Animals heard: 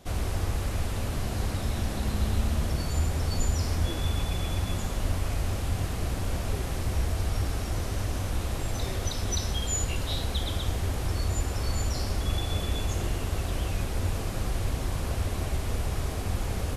Song Sparrow